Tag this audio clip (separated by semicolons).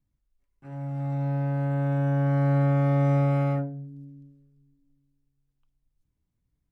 single-note; neumann-U87; good-sounds; multisample; Csharp3; cello